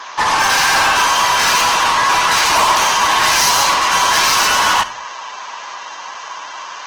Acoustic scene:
crowded indoor